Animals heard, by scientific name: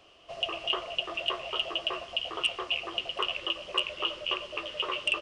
Boana faber, Sphaenorhynchus surdus